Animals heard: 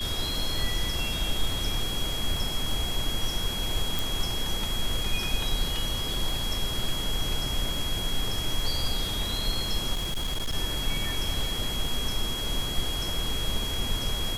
Eastern Wood pewee, Hermit Thrush